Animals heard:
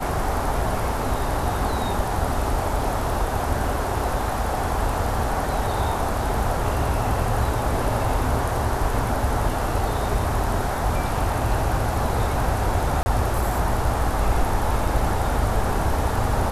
Red-winged Blackbird